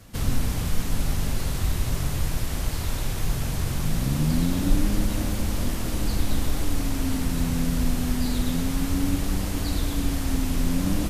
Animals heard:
American Goldfinch